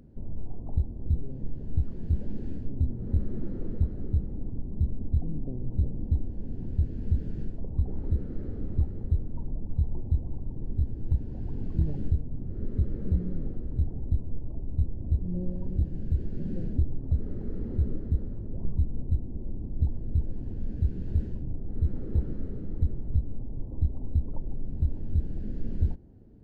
I wanted to create a better sounding womb environment, and so I created this sound in audacity by combining a recording of my breathing along with a heart beat at 60 bpm, underwater sounds to simulate the womb environment and to top it off there's the muffled sound of a female voice reading a story to her unborn child.
asmr, noise, womb, white, ambiance